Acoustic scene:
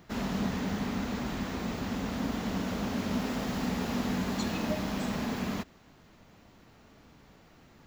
subway station